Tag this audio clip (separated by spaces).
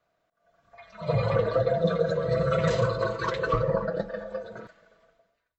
Monster Growl